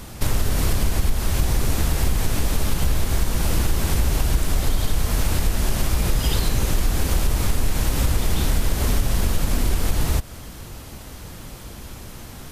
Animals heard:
Red-eyed Vireo